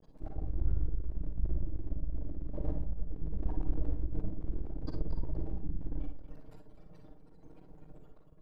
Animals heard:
Alder Flycatcher